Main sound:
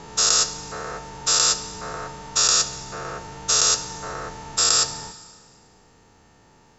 valve